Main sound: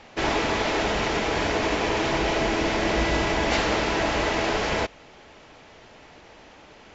fan